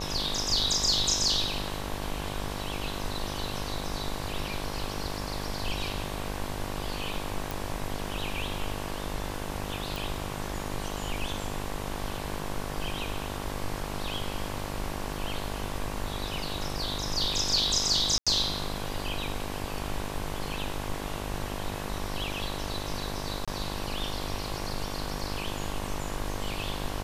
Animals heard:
Blackburnian Warbler, Ovenbird, Red-eyed Vireo